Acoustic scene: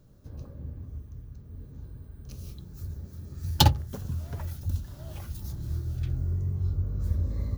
car